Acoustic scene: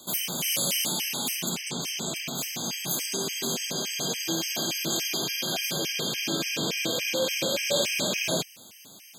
subway station